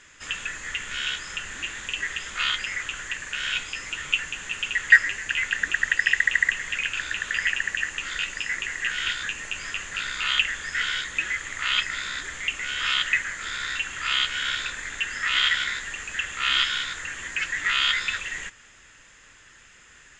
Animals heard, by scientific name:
Boana bischoffi, Leptodactylus latrans, Scinax perereca, Sphaenorhynchus surdus